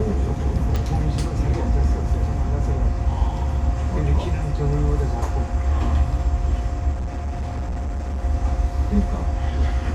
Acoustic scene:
subway